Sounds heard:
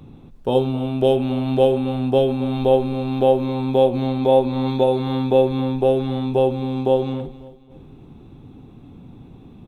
singing, human voice